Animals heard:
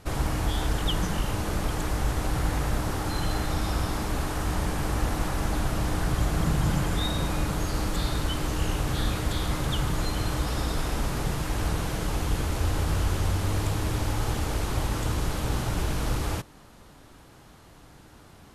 Eastern Towhee, Song Sparrow